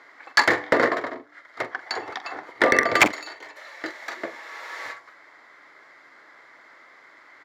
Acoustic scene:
kitchen